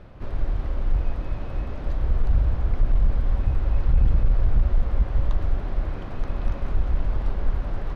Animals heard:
Tufted Titmouse